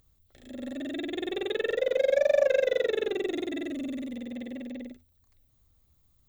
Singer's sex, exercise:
female, scales